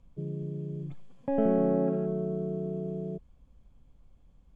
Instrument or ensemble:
electric guitar